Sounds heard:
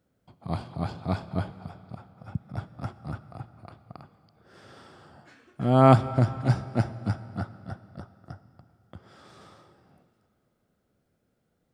laughter, human voice